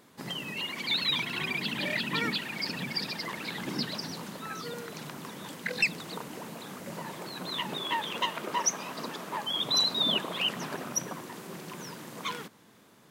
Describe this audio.
20070218.el.lobo.ambiance
ambiance near El Lobo pond, Doñana National Park, mostly waterfowl calls.